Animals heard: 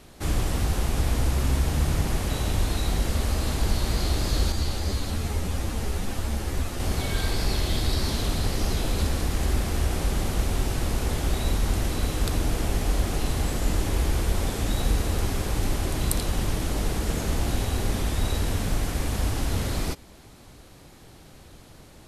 Common Yellowthroat, Eastern Wood-Pewee, Ovenbird, Wood Thrush